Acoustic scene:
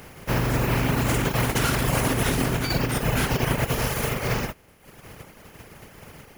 elevator